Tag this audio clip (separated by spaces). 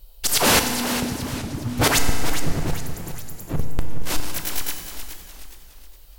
drums electonic glitch noise processed waldorf